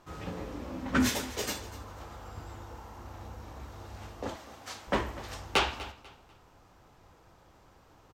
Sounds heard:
footsteps, wardrobe drawer open close